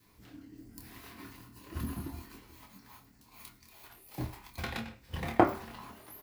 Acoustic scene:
kitchen